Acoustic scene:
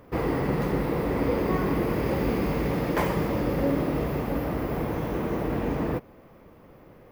subway station